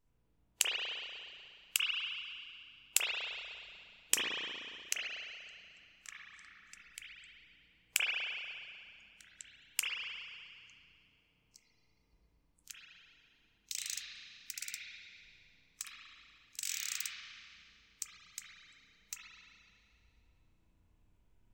Tool Clicks
A tool clicking into place and moving